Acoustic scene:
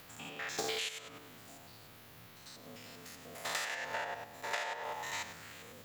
restroom